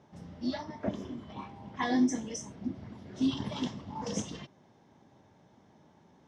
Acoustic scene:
bus